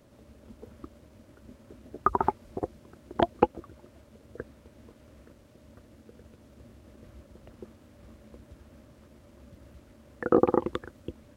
Quiet bubbling and groaning on an empty stomach.